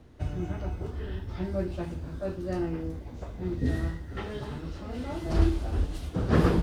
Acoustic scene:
subway